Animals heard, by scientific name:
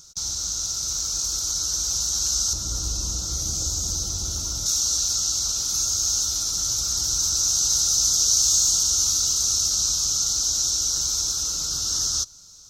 Magicicada cassini